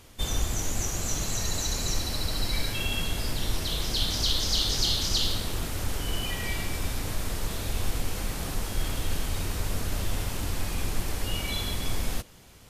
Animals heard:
Black-and-white Warbler, Ovenbird, Pine Warbler, Wood Thrush